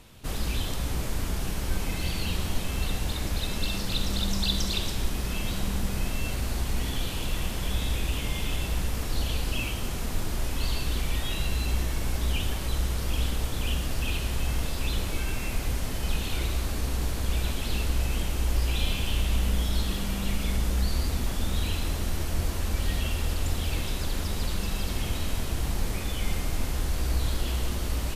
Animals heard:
Eastern Wood pewee, Ovenbird, Red-breasted Nuthatch, Red-eyed Vireo, Wood Thrush